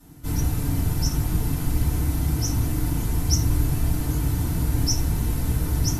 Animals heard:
White-crowned Sparrow